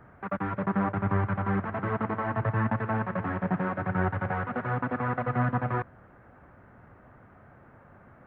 Riff 3 170BPM
medium length synth riff loop for use in hardcore dance music such as happy hardcore and uk hardcore
synth, loop, hardcore, 170bpm, riff